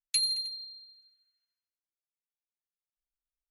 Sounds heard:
bicycle bell, alarm, bicycle, vehicle, bell